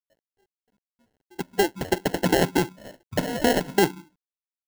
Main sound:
cough